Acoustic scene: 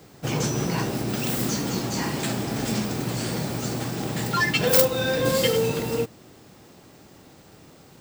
crowded indoor